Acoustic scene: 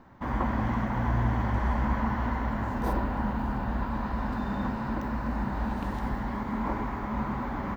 residential area